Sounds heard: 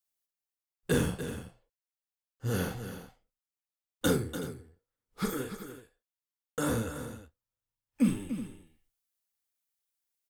human voice